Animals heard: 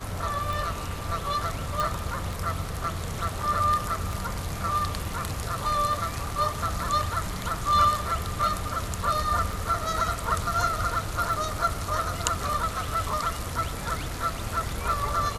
Canada Goose, Northern Cardinal